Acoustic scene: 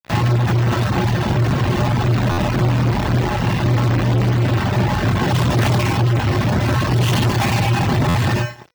bus